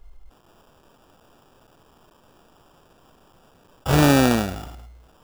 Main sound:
sigh